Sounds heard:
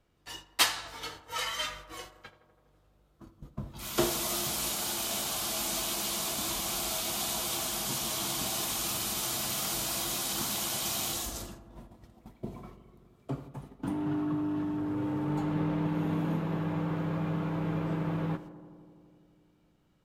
cutlery dishes, microwave, running water